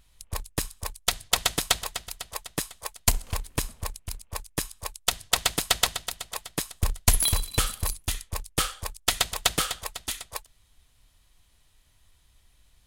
The 60-second ticking countdown effect.
60, tick, free, seconds, time, countdown, effect